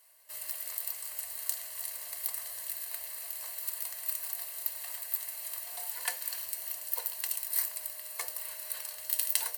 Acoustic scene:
kitchen